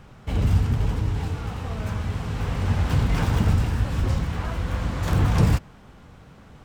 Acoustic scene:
bus